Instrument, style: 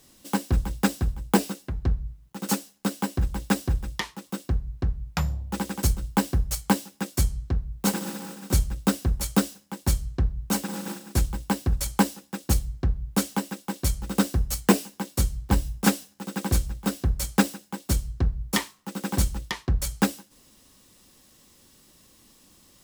drum kit, rock